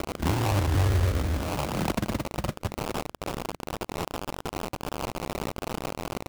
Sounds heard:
zipper (clothing), domestic sounds and home sounds